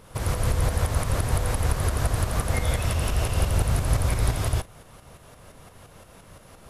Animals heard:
Red-winged Blackbird